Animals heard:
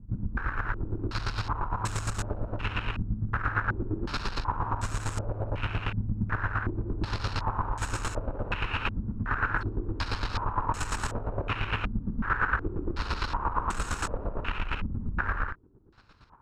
Black-throated Blue Warbler